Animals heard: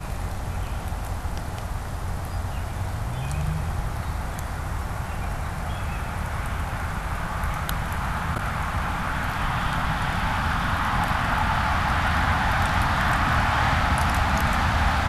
American Robin